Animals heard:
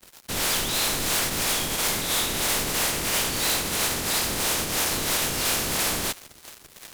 Apapane, Iiwi